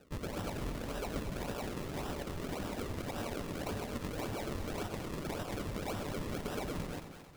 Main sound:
pump